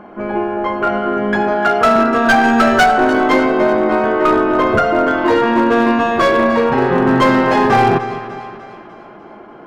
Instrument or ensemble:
solo piano